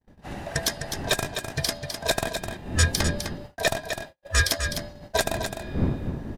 The flap of a parking meter is opened and then closed again.
flap, paking-meter, squeaking